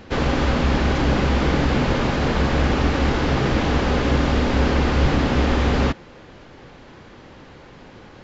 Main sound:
fan